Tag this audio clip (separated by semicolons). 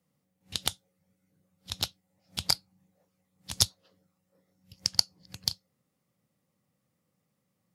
press; switch; torch; click; button; off; unpress; flashlight